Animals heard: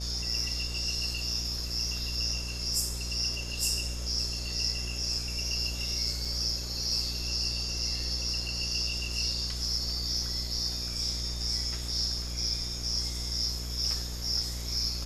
Hauxwell's Thrush, Thrush-like Wren